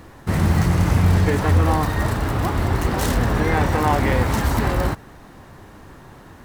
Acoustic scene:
street